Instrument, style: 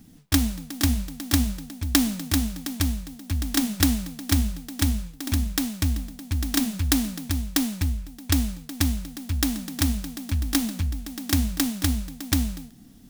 drum kit, jazz